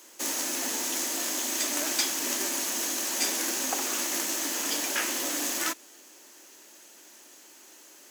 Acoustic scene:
restaurant